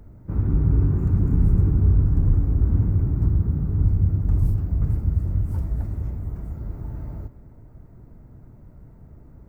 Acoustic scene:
car